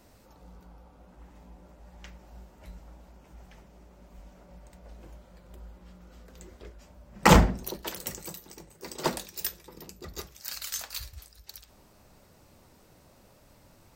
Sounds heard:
door open close, keychain